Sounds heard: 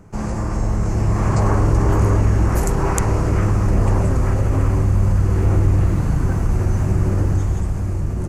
fixed-wing aircraft and airplane, aircraft, vehicle